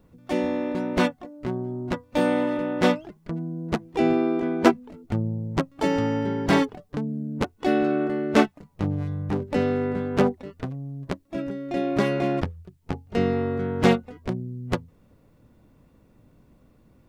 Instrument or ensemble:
acoustic guitar